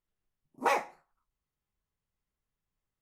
Dog Barking Single 4
Jack Russell Dog trying to bite something.
Jack-russell, attacking, attack, fight, lurching, barking, biting, animal, bite, dog, woof, fighting, woofing